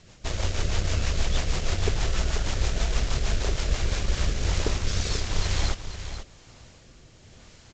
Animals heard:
Hawaii Amakihi